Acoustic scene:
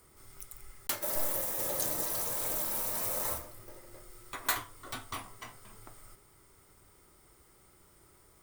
kitchen